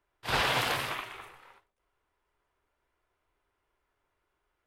Grabbing a big heap of gravel.
Mix and minimal cleanup of: